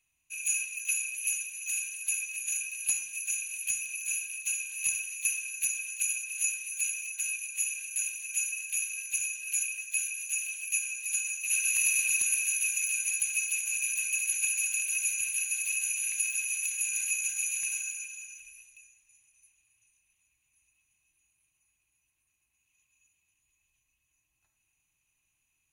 Sleigh Bells 154BPM
Sleigh Bells recorded at "Sleigh Ride" tempo.
Mono
Six 4/4 bars of downbeats. Then Sixteen 4/4 bars of quarter notes. Finally Four 4/4 bars of shake and decay.